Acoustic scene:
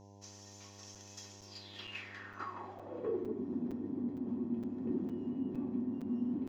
subway station